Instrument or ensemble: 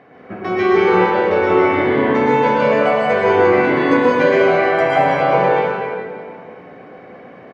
solo piano